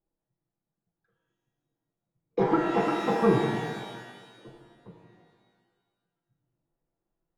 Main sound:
cough